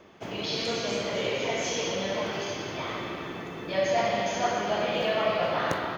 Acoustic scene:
subway station